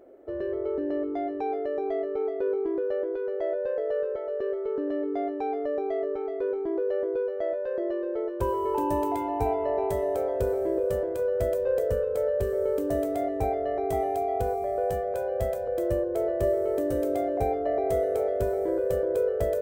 spacesuit tribute
An unfinished electronic musical theme with sci-fi and somewhat funny mood that can be used as a soundtrack or a titles music.